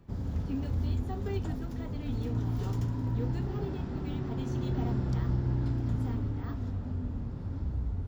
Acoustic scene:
bus